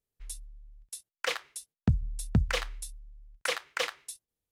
Hip Hop Drum Loop 05
Great for Hip Hop music producers.